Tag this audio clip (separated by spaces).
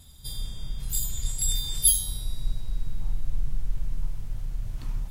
engelsrufer klangkugel